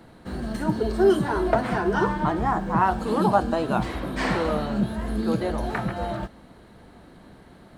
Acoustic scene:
restaurant